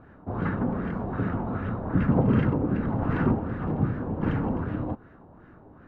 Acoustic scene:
bus